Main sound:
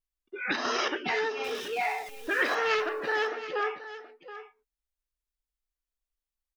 cough